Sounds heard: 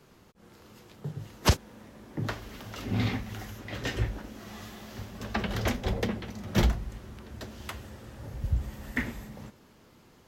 window open close